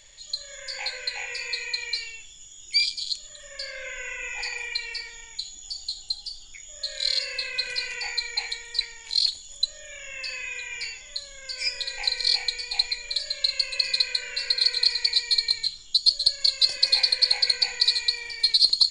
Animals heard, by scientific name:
Boana raniceps, Dendropsophus nanus, Physalaemus albonotatus